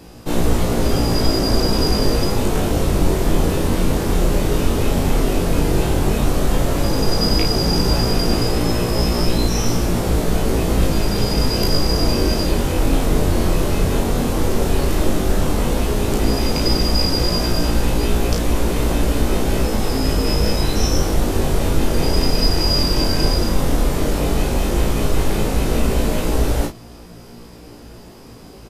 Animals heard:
Black-throated Green Warbler, Dark-eyed Junco, Red-breasted Nuthatch